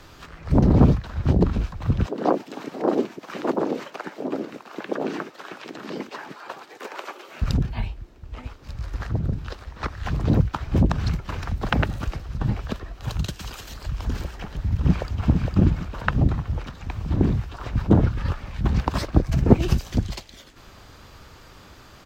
This is a recording of me walking in the mountains in the south of France, you can hear me briefly talking to my dog, but mostly the sound of the shoes on the dust and rocks.
Recorded with an iPhone 10.
crackling, field-recording, mountain, mountains, rocks, sand, walking